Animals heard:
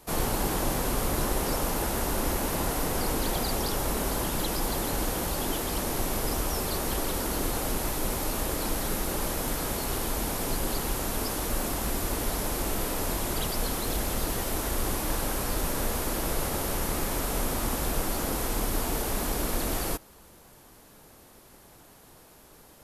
Yellow-fronted Canary